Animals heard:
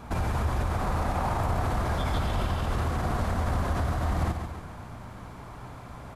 Red-winged Blackbird